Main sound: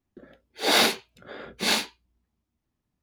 sniff